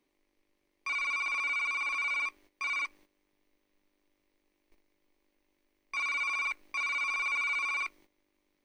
DIGITAL TYPING
A computer beeping sound as it types.
sound, type, digital, beeps, old, army, computer, typing, fx, beep